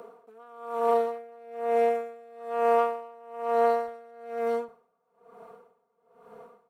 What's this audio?
Low note (A#) of a plastic vuvuzela played loud.
microphone used - AKG Perception 170
preamp used - ART Tube MP Project Series
soundcard - M-Audio Auiophile 192